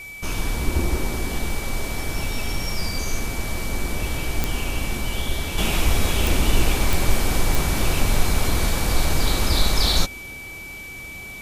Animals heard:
American Crow, Black-throated Green Warbler, Ovenbird, Scarlet Tanager, Veery